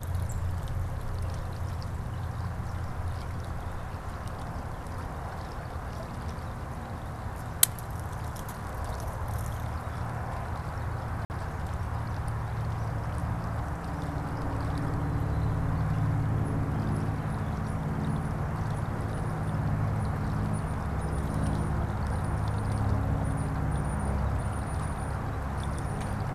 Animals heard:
Tufted Titmouse